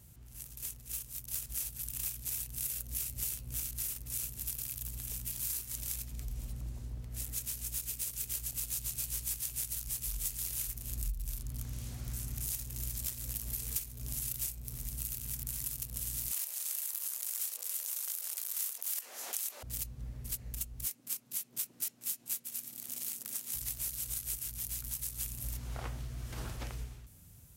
Rubbing tooth brushes against each other, recorded with Neumann TLM103
brush, brushes, friction, rubbing